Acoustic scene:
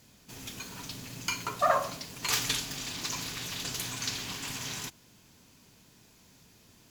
kitchen